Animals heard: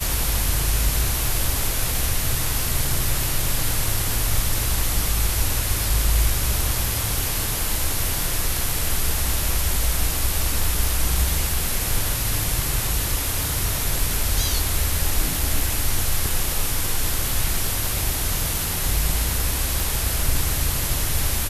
Hawaii Amakihi